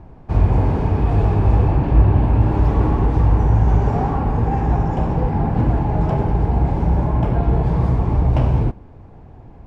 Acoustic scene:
subway station